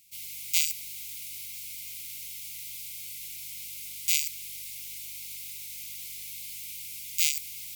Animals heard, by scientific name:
Poecilimon thessalicus